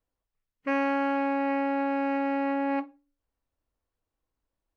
Part of the Good-sounds dataset of monophonic instrumental sounds.
instrument::sax_baritone
note::E
octave::2
midi note::28
good-sounds-id::5299